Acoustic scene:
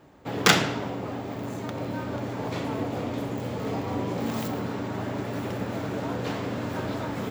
subway station